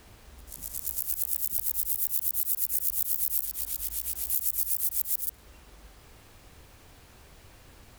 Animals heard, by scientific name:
Chorthippus corsicus